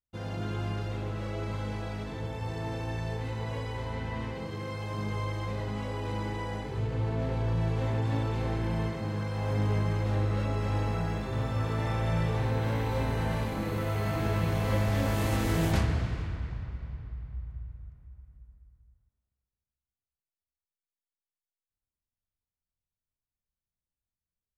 Cinematic Music-03
A brand new cinematic track ive been working on lately.
I would love to see what you did with the track
Enjoy.